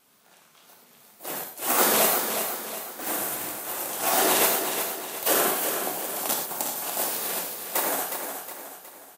Snow shovel
Man shovel snow in winter
snow, thaw, winter, snow-shovel, cold, shovel